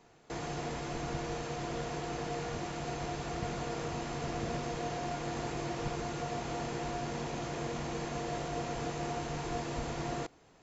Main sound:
fan